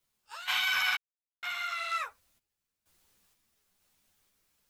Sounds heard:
screaming, human voice